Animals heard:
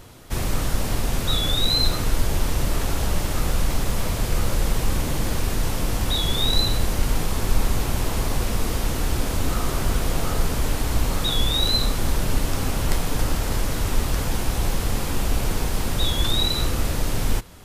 American Crow, Eastern Wood pewee